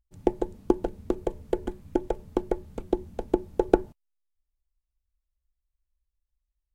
Hands/fingers hitting top of bike tire--like a horse running